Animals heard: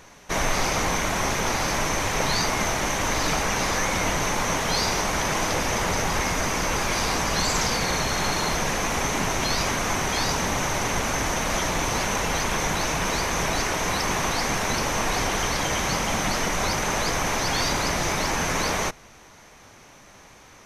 Gray-backed Camaroptera